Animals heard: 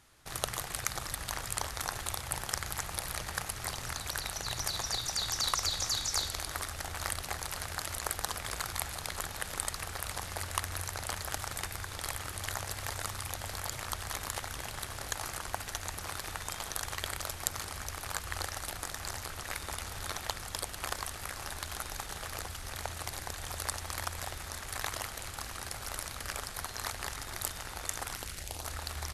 Ovenbird